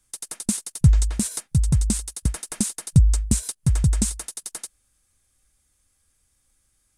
Some drum`n`bass beat i made.
808, audiotool, base, drum, tr